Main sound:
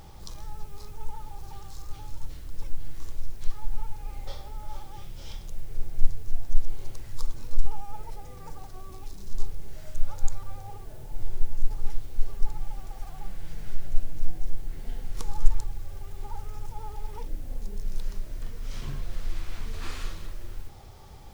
mosquito